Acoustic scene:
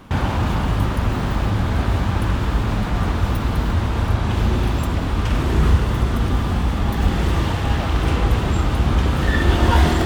residential area